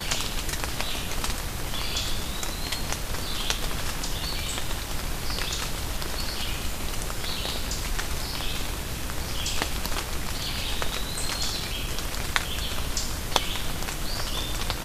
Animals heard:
Eastern Wood pewee, Red-eyed Vireo